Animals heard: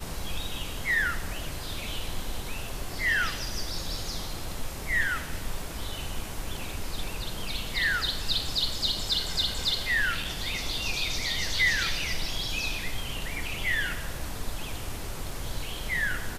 Chestnut-sided Warbler, Ovenbird, Red-eyed Vireo, Rose-breasted Grosbeak, Scarlet Tanager, Veery